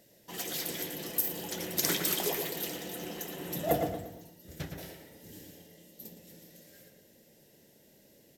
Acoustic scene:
restroom